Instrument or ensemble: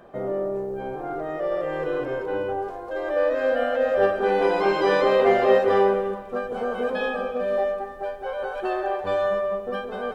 wind octet